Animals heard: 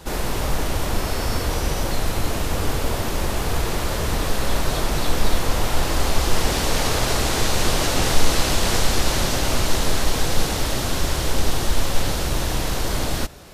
Black-throated Green Warbler, Ovenbird